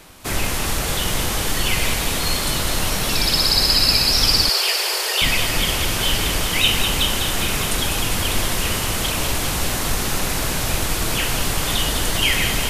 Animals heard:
American Robin, Black-headed Grosbeak, Orange-crowned Warbler